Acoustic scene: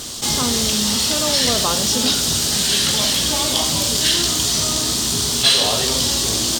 restaurant